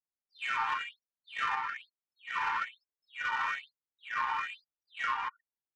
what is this
Lübeck domglocken
the bells of the lubeck cathedral in germany . the sound is a video edited to convert it in audio . recorded with a BlackBerry phone
Dom, field-recording, germany, glocken, lubeck